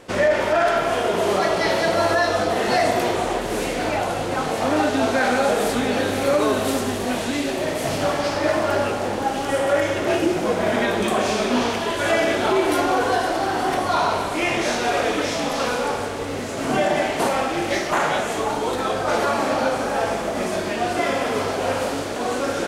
Portugese Fish Market
Busy market in a town in Portugal. Atmospheric background for film or audio projects.